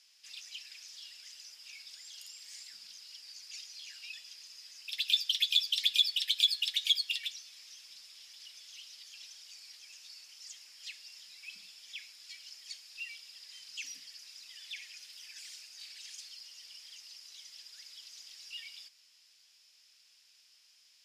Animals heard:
Common Bulbul